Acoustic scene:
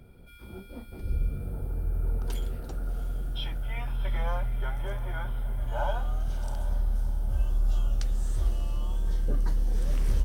car